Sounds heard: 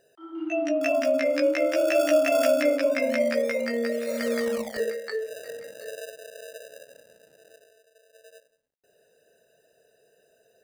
marimba and xylophone, mallet percussion, percussion, musical instrument, music